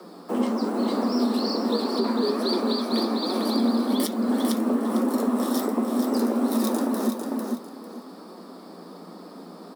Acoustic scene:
residential area